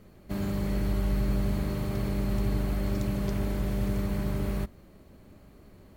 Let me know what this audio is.
Buzz TrackTCorridor 1
Ok so most of these tracks in this pack have either been recorded whilst I have been on set so the names are reflective of the time and character location of the film it was originally recorded for.
Recorded with a Sennheiser MKH 416T, SQN 4s Series IVe Mixer and Tascam DR-680 PCM Recorder.
Corridor, indoors, room-tone, roomtone